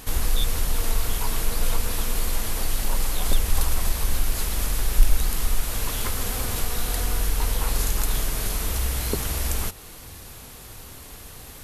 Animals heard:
Eurasian Skylark